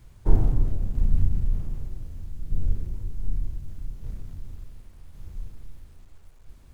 A totally synthetic explosion sound that could be the firing of a large gun instead of a bomb exploding. The reverberant tail is relatively long, as though the explosion occurs in a hilly area. But you can reshape the envelope to your liking, as well as adding whatever debris noise is appropriate for your application. Like the others in this series, this sound is totally synthetic, created within Cool Edit Pro (the ancestor of modern-day Adobe Audition).
synthetic, bomb, good, gun, blast